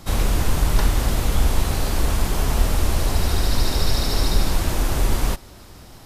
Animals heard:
Pine Warbler